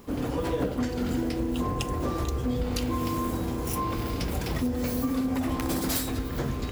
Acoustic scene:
restaurant